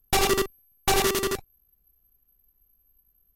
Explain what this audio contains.
These are TR 505 one shots on a Bent 505, some are 1 bar Patterns and so forth! good for a Battery Kit.
a, bent, distorted, circuit, oneshot, hits, 505, than, hammertone, drums, beatz, higher, glitch